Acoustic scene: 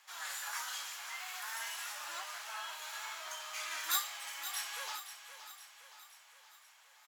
restaurant